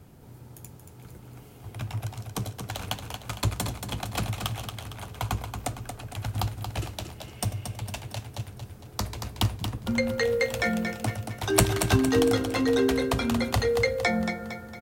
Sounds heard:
keyboard typing, phone ringing